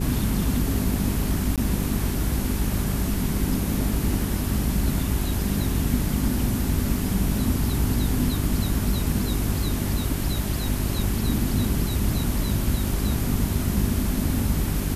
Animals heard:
American Pipit